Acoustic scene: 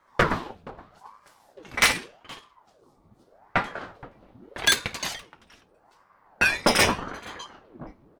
kitchen